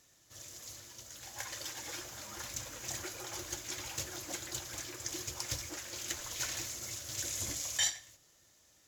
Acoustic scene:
kitchen